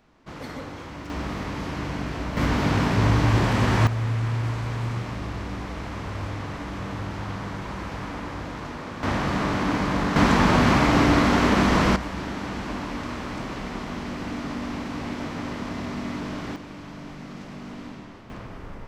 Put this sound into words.
Next to Shell Gas Station Müllerstraße Berlin Germany
Standing next to a gas station in Berlin. The humming is probably from the car washing system.
Recorded with a Zoom H2.
night, station, infrastructure, cars, industrial, gas, urban, transportation, berlin, noise, car